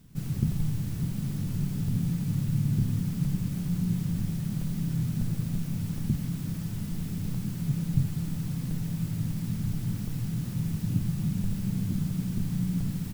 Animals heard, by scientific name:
Tylopsis lilifolia